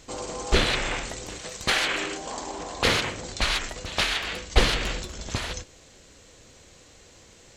BZH Middle Dub Export
Rhythmic pattern created from sampled and processed extended trumpet techniques. Blowing, valve noise, tapping etc. materials from a larger work called "Break Zero Hue"
The high rain like sound is actually thousands of valve sounds transposed many octaves up.